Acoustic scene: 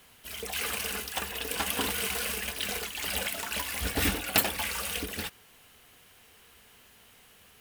kitchen